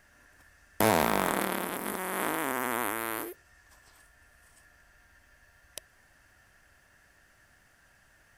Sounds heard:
fart